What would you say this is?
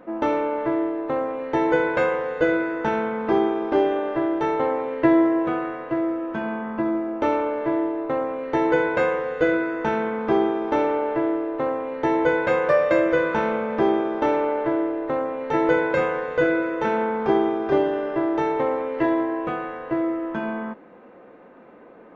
This is just a short loop you can use of me playing a song I wrote called "October Rose." It's kind of a sad feeling song. Eversole.
Horror, Game, October, Music, Haunting, loop, Piano, Video